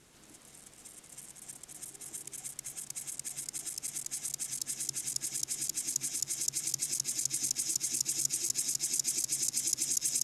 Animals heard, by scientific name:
Chorthippus apricarius